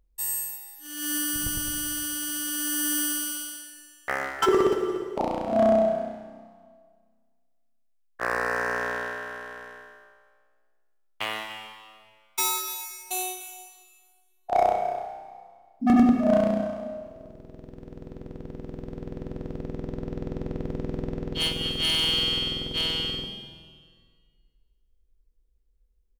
additive synthesis with controlled parameters